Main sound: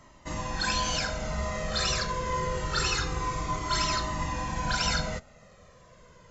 slide rail